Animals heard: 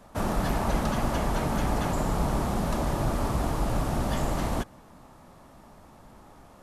Northern Cardinal, Red-bellied Woodpecker